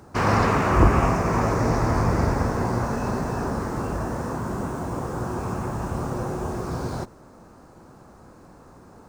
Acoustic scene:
street